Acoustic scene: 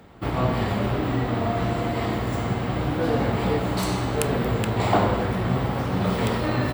cafe